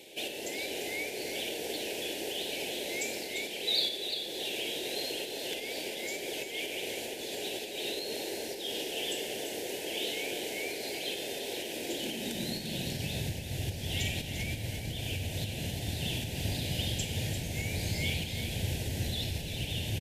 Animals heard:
Blackburnian Warbler, Blue-headed Vireo, Eastern Wood pewee, Red-eyed Vireo, Tufted Titmouse